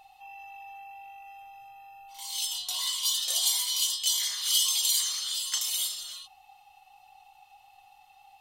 Tibetan bells loop
Nicely looped bells, struck and spun together like potlids. It's a shorter loop so probably best along with other things.
looped, tibet, loop, bell, silver, sustain, buddhist, cinematic, buddhism, bells, monks, tibetan, mystical, meditation